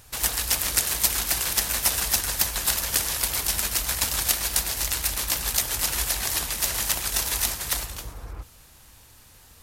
Shaking Tree Branch
field-recording, nature, winter